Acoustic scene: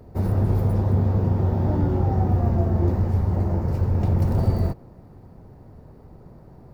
bus